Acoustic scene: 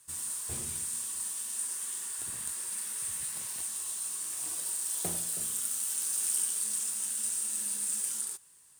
restroom